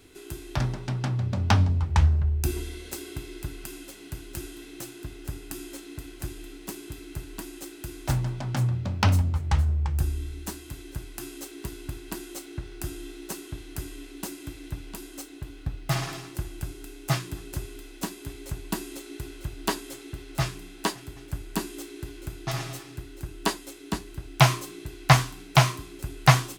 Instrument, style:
drum kit, latin